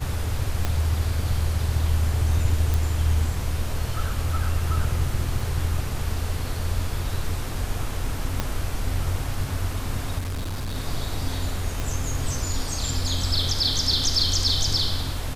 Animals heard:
American Crow, Blackburnian Warbler, Ovenbird